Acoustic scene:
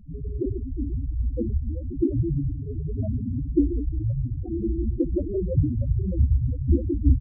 restaurant